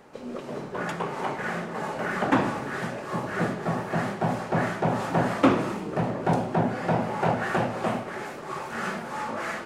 TOOLHand-int-mallet-saw ASD lib-zoom-zabojeva-Anna
woodworking workshop sounds of hammering mallet and hand saw on wood
handtools, wood-saw